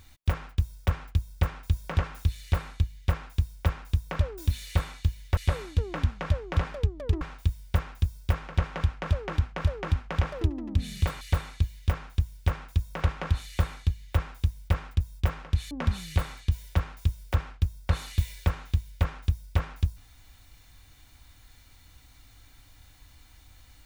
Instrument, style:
drum kit, jazz